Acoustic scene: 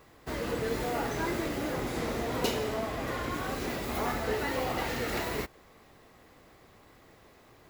restaurant